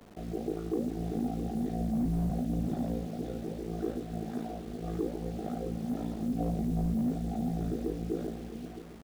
drone waterpiperidoo
could have been a didgeridoo recorded through waterpipe if it wasn't synthesized somehow.